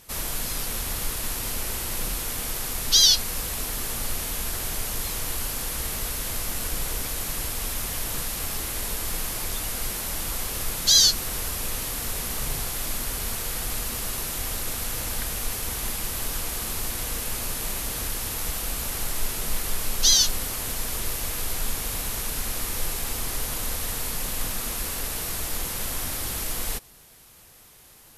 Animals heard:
Hawaii Amakihi